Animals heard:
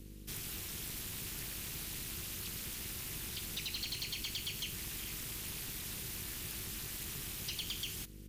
Mariqua Sunbird